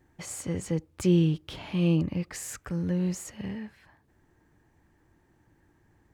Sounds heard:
human voice